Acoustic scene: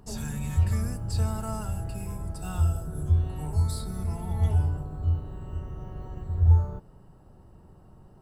car